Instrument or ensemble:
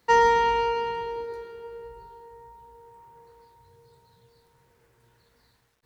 harpsichord